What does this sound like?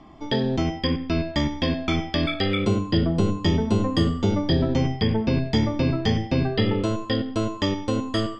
Funny background music #7
You can use this loop for any of your needs. Enjoy. Created in JummBox/BeepBox.
calm, music, soundtrack